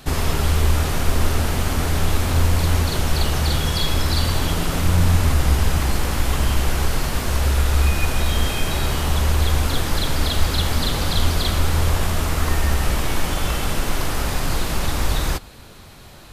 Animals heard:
Hermit Thrush, Ovenbird